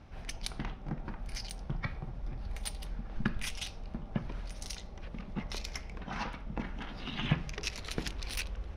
picking up coins
picking up seven quarters from off of a wooden floor.
coins, currency